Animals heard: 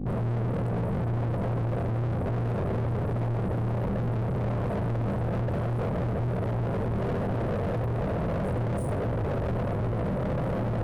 Black-capped Chickadee